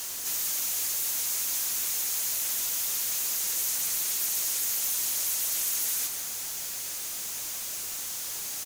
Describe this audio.
Blue noise is also called azure noise and its power density increases 3 dB per octave with increasing frequency over the frequency range.